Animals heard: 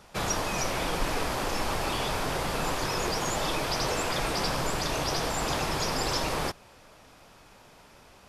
Cabanis's Wren